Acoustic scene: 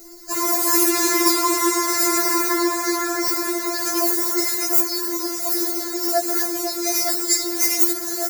residential area